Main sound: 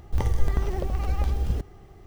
mosquito